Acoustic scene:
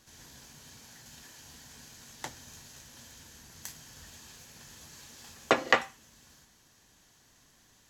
kitchen